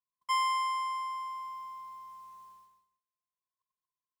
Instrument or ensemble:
fm piano